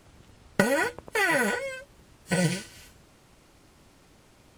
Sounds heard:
fart